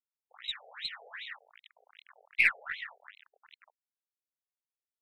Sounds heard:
bird, wild animals, animal